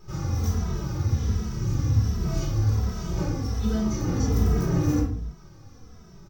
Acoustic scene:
bus